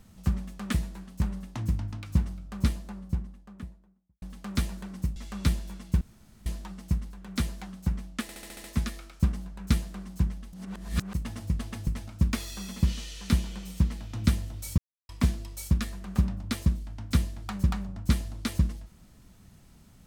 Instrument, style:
drum kit, rock